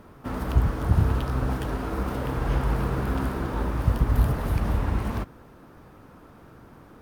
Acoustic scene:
residential area